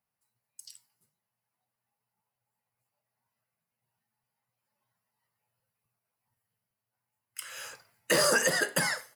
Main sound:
cough